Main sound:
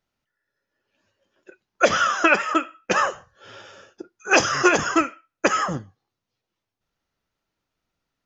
cough